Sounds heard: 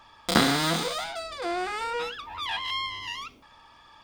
cupboard open or close, domestic sounds and home sounds